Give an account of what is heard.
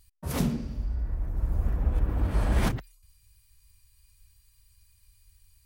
Dark Magic Cast Loop Short
Cast, Magic, Short, Loop, Dark